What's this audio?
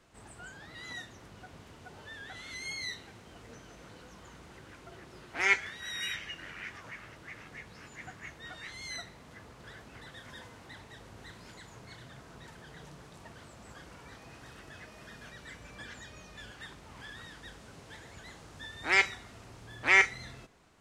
Woodberry Wetland — Ambience
A recording at Woodberry Wetland, Hackney. Used a Zoom h1n.
field-recording, nature, coots, London, ducks, birds